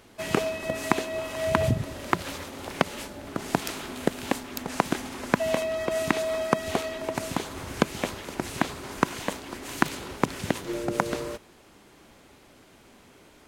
chuze dvou dam po peronu vlakoveho nadrazi
two ladies walking along the platform train station
foots, footsteps, ladies, train-station, walk